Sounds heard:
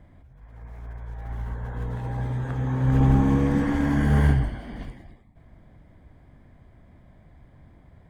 race car and auto racing, car, motor vehicle (road), vehicle